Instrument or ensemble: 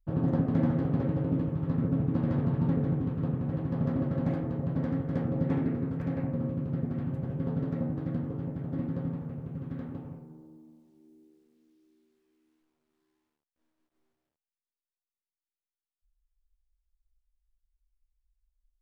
timpani